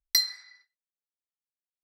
EQ'ed and processed C1000 recording of a good old metal bin. I made various recordings around our workshop with the idea of creating my own industrial drum kit for a production of Frankenstein.
metal, steel, clang, ting, scaffold, hit